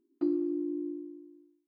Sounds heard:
ringtone, telephone, alarm